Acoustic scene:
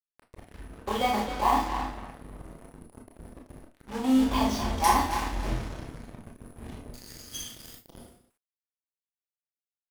elevator